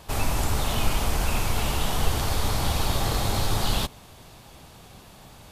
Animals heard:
American Robin, Ovenbird, Red-eyed Vireo